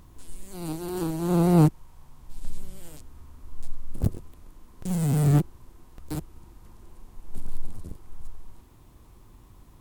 Fly. Real insect chatter wings near mic.
Date: 2015-08-26.
Recorder: Tascam DR-40.
fly, insects